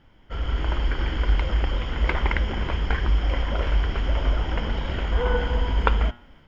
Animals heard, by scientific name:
Dendropsophus cruzi